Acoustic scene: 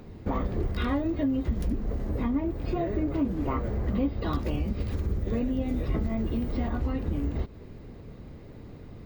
bus